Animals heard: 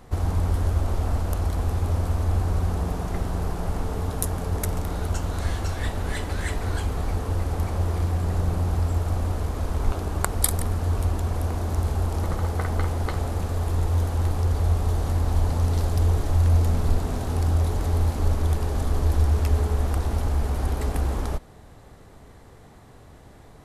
Yellow-bellied Sapsucker